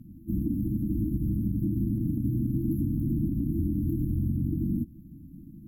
Pikkukaupunki, jalankulkijoita / Small town, Porvoo, 1990s, pedestrians, footsteps, talking, hum of voices, distant traffic
Porvoo, 1990-luku. Kävelykatu, jalankulkijoita, askeleita ja sorinaa. Kauempana paikoin liikennettä.
Paikka/Place: Suomi / Finland / Porvoo
Aika/Date: 04.07.1995
Yleisradio, Footsteps, Town, Soundfx, Suomi, Field-Recording, PIkkukaupunki, People, Yle, Finland, Ihmiset, Small-town, Street, Askeleet, Steps, Tehosteet, Katu, Finnish-Broadcasting-Company, Kaupunki, Sorina, Talk